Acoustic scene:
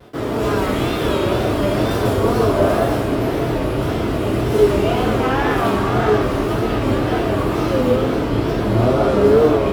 subway station